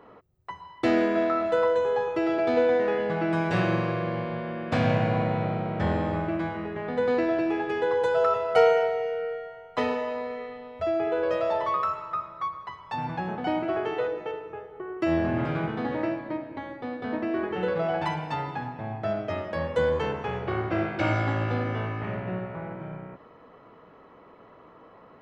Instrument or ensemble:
solo piano